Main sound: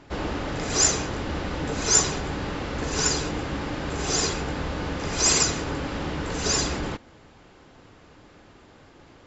slide rail